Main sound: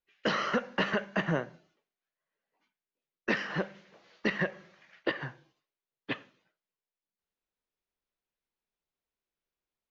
cough